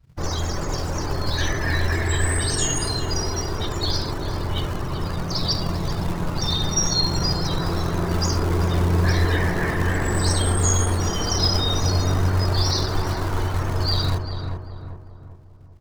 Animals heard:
American Crow, Black-throated Green Warbler, Hermit Thrush, Ovenbird, Red-eyed Vireo, White-breasted Nuthatch